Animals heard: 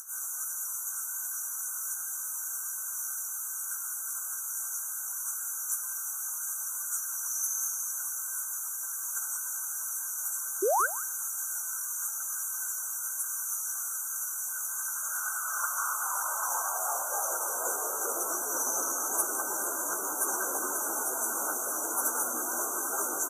American Robin, Black-throated Blue Warbler, Eastern Wood pewee, Red-eyed Vireo